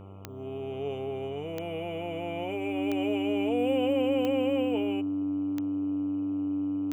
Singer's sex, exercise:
male, arpeggios